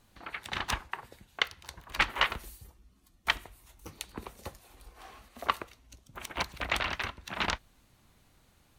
Page Turning
Turning pages in a largish book (dictionary); slow turns, quick turns, flipping through the pages, etc.
Recorded on an iPhone 6s; minimal noise-reduction applied (in Adobe Audition).